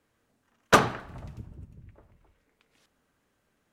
Wooden Door Slamming Open
wooden door, slam against wall, loud, kick